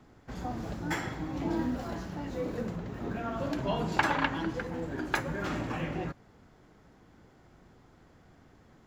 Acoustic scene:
restaurant